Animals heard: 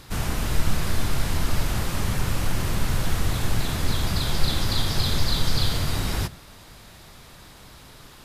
Ovenbird, Winter Wren